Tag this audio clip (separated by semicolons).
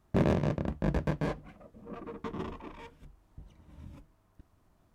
balloon; rubbing